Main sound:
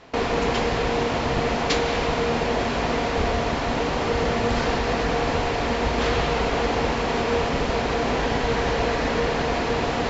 fan